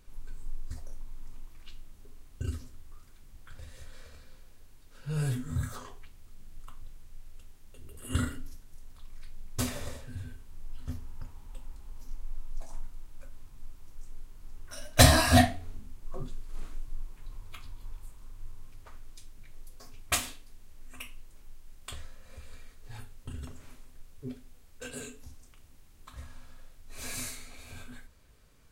Recorded in a small bathroom with little background noise with the M-Audio Microtrack recorder.